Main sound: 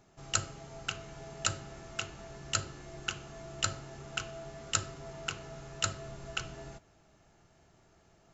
valve